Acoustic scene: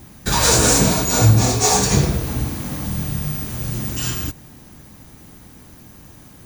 elevator